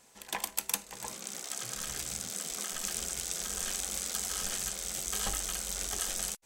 Mountain-Bike Gear-Change Shifter